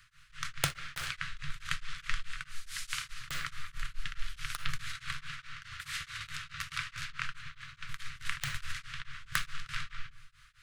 120101-001 fireworks New Year
Fireworks on New Year 2011-2012 at midnight, recorded from my balcony. Different kinds of hissing and exploding rockets and fire-crackers. Zoom H4n